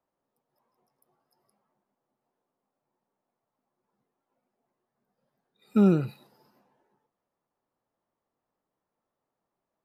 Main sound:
sigh